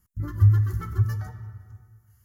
true question answer audio for apps